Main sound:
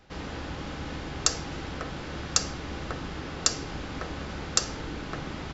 valve